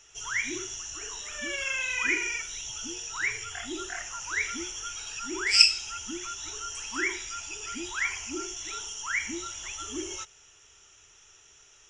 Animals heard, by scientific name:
Dendropsophus minutus, Leptodactylus fuscus, Leptodactylus labyrinthicus, Physalaemus albonotatus, Physalaemus nattereri